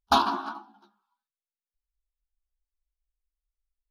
hit box 02
Sound effect for hitting a box with a sword, creating by bumping a plastic bin with the fist and some editing. This sound was recorded with a Sony PCM M-10 and edited for the Global Game Jam 2015.
box, computer-game